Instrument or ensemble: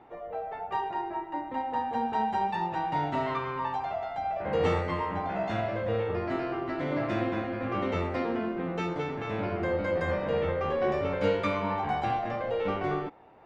solo piano